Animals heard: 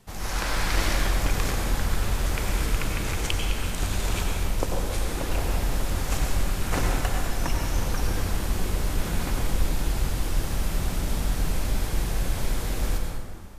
Brown Creeper